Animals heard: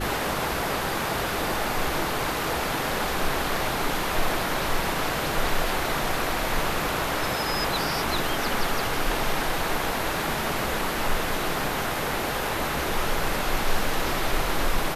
American Pipit, White-crowned Sparrow